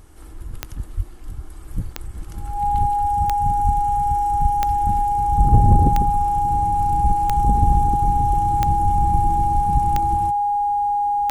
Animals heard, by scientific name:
Neotibicen canicularis